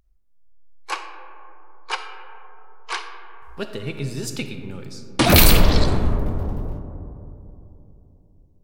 I Recored My New Analog Clock That Was Gifted From My Mom.
Recored On A Shure MV88+
analog-clock, bomb, clock, tic, tick, ticking, ticks, tick-tock, time, tock